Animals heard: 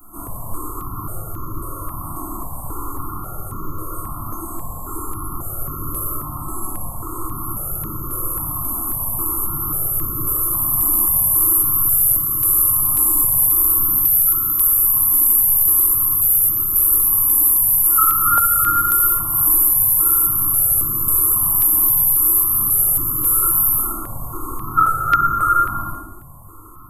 Amazonian Grosbeak, Black-faced Antthrush, Buff-breasted Wren, Cinnamon-rumped Foliage-gleaner, Plain-winged Antshrike, Thrush-like Wren, White-throated Toucan, unidentified bird